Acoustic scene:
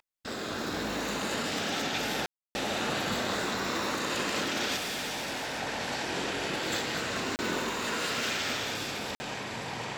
street